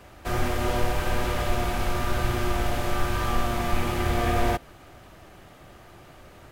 VILLAGE AFTERNOON AMBIENCE
Quiet afternoon atmosphere in the small village
afternoon, ambience, country, countryside, field-recording, moped, rural, village